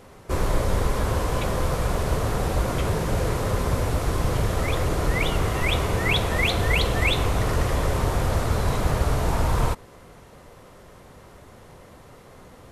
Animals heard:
Northern Cardinal